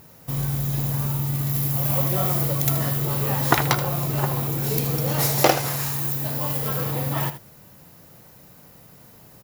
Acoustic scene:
restaurant